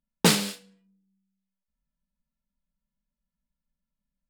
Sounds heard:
snare drum, drum, percussion, musical instrument, music